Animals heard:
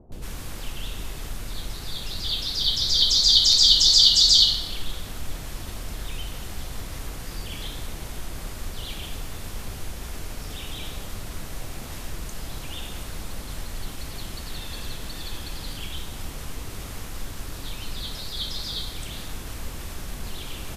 Blue Jay, Ovenbird, Red-eyed Vireo